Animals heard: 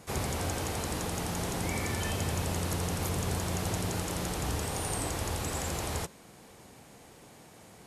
Wood Thrush, unidentified bird